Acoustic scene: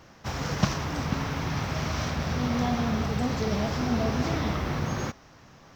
residential area